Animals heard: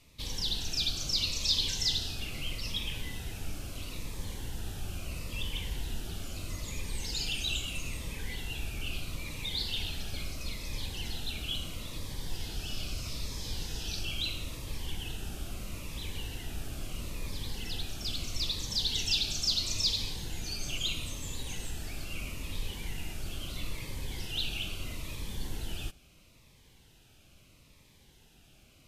American Robin, Blackburnian Warbler, Ovenbird, Red-eyed Vireo, Rose-breasted Grosbeak